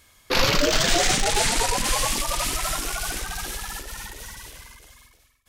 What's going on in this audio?
A synthesized high tech warp drive sound to be used in sci-fi games. Useful for when a spaceship is initiating faster than light travel.
ftl, futuristic, game, gamedev, gamedeveloping, games, gaming, high-tech, hyperdrive, indiedev, indiegamedev, science-fiction, sci-fi, sfx, spaceship, video-game, videogames, warp, warp-drive, warpdrive